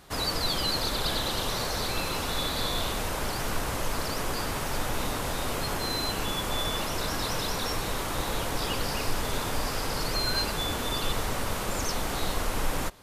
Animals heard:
Dusky Flycatcher, MacGillivray's Warbler, Mountain Chickadee, Mountain Quail, Yellow-rumped Warbler